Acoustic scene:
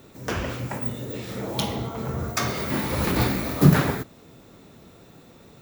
elevator